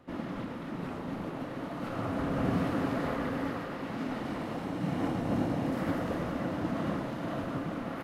strong waves
Sound of waves on the rocky seashore recorded on the island Vis, Croatia.
beach, coast, coastal, field-recording, noise, ocean, sea, seaside, shore, splash, splashing, surf, water, wave, waves